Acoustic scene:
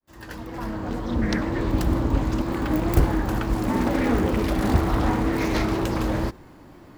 park